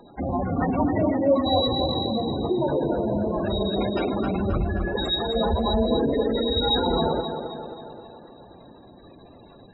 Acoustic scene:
subway station